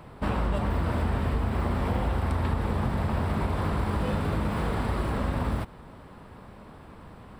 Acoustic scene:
street